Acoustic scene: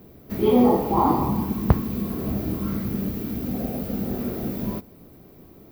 elevator